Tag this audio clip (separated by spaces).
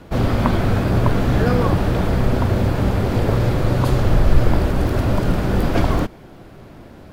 ambient heavy highheels hiheel jabbering outdoors traffic